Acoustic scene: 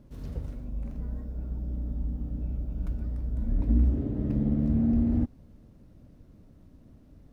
car